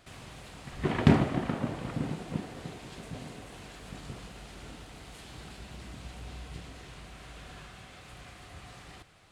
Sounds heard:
thunder, rain, water, thunderstorm